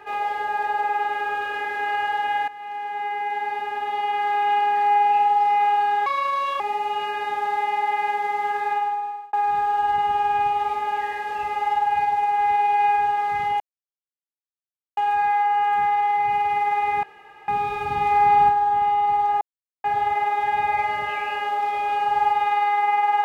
Loudest test of Sirenes this year in Bratislava, Slovakia as I heard through opened window. Recording is slightly windy. I used Nagra Ares-M with red mic.